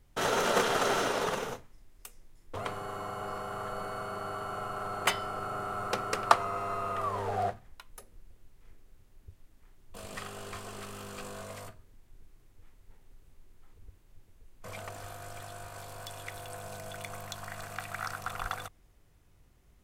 Automated Coffee Maker, Machine [RAW]
cafe, cup, household